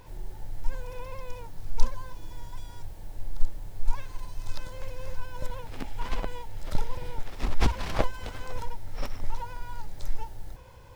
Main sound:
mosquito